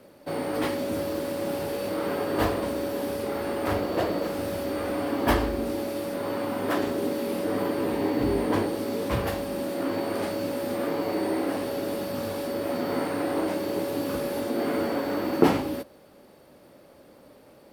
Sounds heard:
vacuum cleaner